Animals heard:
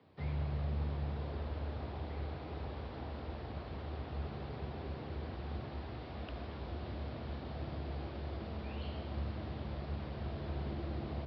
Great Crested Flycatcher